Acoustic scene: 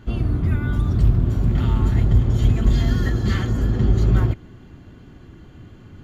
car